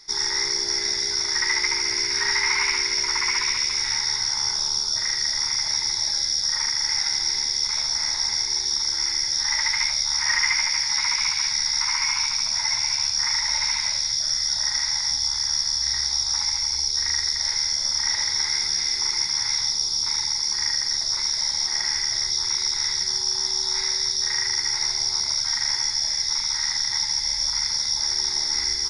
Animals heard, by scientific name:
Boana albopunctata, Boana lundii